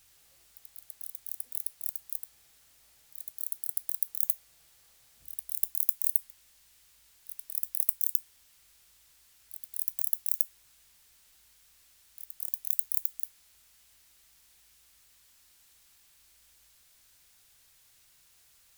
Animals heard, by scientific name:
Barbitistes yersini